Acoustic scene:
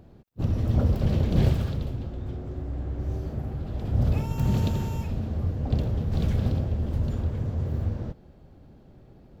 bus